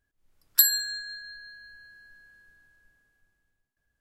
Raw audio of a counter bell being struck - the bell you would usually press to let the owner of a store know you are there and waiting.
An example of how you might credit is by putting this in the description/credits:
The sound was recorded using a "H1 Zoom recorder" on 15th November 2017.